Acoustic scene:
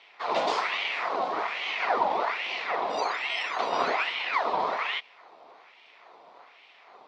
restaurant